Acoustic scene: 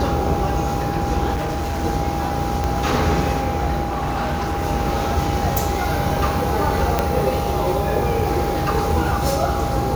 restaurant